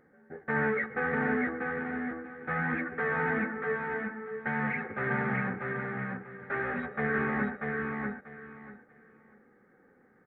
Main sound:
guitar